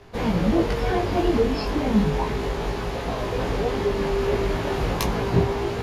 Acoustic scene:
bus